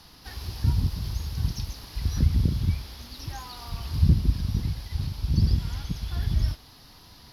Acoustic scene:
park